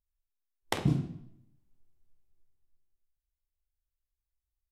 Switching Off PA
Medium theatre in Prague. Switching Off the P.A. system. Recorded with two mics.
off, switching, system